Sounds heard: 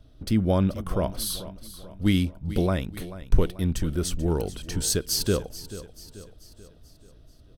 male speech and man speaking, speech, human voice